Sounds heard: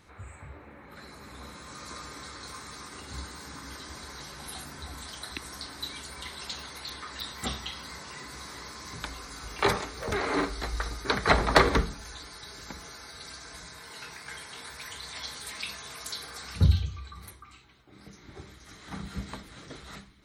running water, window open close